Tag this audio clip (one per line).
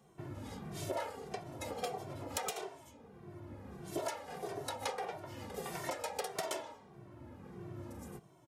close
mailbox
open
small
tin